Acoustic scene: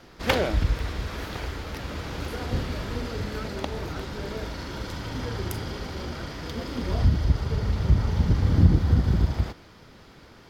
residential area